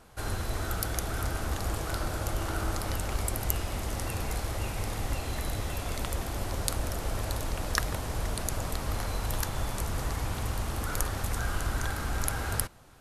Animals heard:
American Crow, Black-capped Chickadee, Northern Cardinal